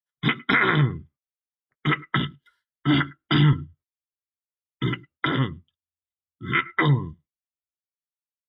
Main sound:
throat clearing